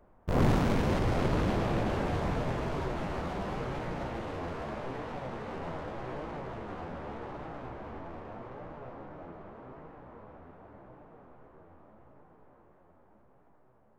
This launch is created with V-Station + some of my explosions in the package I uploaded recently. The sound is when a torpedo is launched above water, so it is much more crispier in it's sound then the other two.